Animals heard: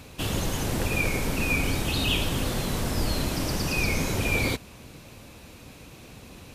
Black-throated Blue Warbler, Red-eyed Vireo, Tufted Titmouse